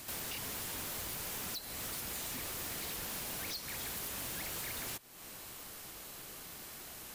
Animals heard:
Northern Crombec